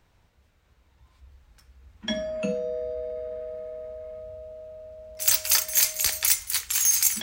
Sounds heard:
bell ringing, keychain